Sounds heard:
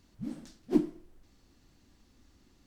whoosh and swoosh and swish